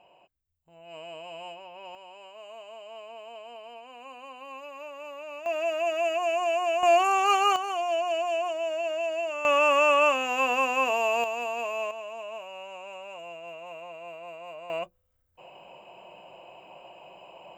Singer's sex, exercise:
male, scales